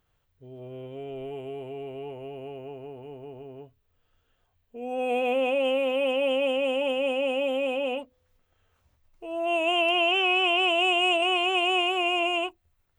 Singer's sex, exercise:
male, long tones